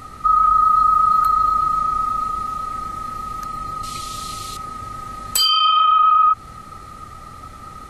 cukraus dangtelis32
metal lid spinning on various surfaces, hit by other objects
spin, lid, metal